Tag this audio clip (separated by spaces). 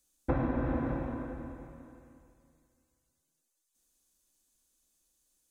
Dramatic Game Impact Machine Metal Reverb Video Video-Game